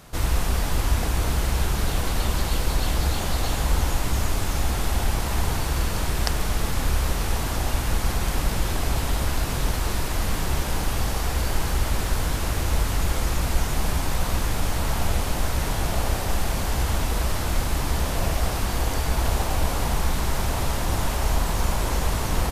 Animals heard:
Black-and-white Warbler, Black-throated Green Warbler, Ovenbird